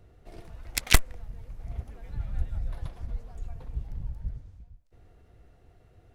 This sound was recorded in the UPF's plaça gutenberg. It was recorded using a Zoom H2 portable recorder, placing the recorder next to someone who was opening a beer can.
There is a little bit of clipping at the beginning when the can is opened, which makes it hard to make out something of the sound, but when it is fully opened one can get a better idea of what the sound is.